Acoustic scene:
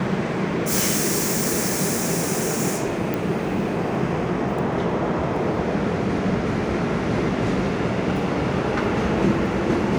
subway station